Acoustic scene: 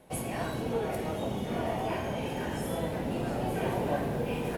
subway station